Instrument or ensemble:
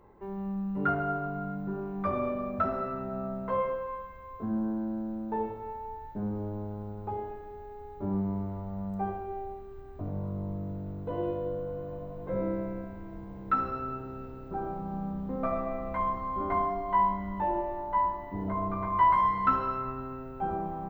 solo piano